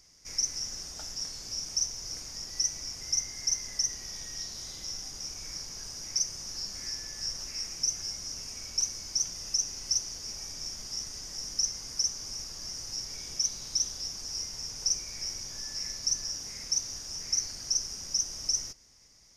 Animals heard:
Black-faced Antthrush, Dusky-capped Greenlet, Gray Antbird, Hauxwell's Thrush